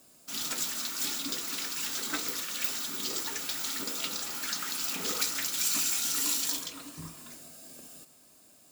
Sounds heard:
running water, toilet flushing